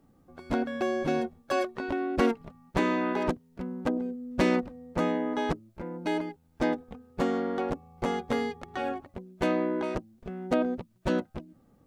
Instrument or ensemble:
acoustic guitar